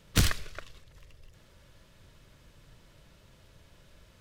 A sample that was made completely by accident. I was recording outside my local park and trying to capture the bird calls (with a semi-successful effort - too much motorway noise is a bit of a bummer) one morning and aimed my Uchó Pro at the ground as I stood on a sludgey leaves and wet sticks with the input too high - overdriving it but also somehow making a gore sound effect. When I imported it to REAPER, time-shifting it - I spotted the unique flavor of crunchiness and wetness it gave.